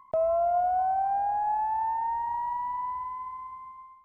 bumbling around with the KC2
electric, kaossilator2, sound